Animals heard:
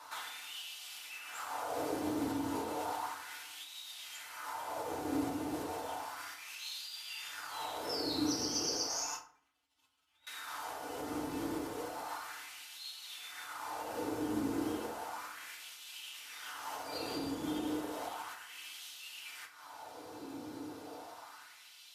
Black-throated Blue Warbler, Black-throated Green Warbler, Eastern Wood pewee, Red-eyed Vireo, Scarlet Tanager